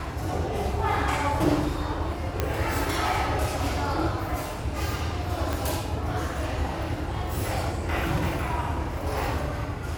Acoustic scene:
restaurant